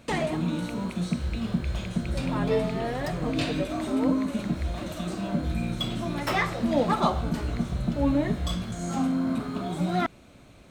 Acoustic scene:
crowded indoor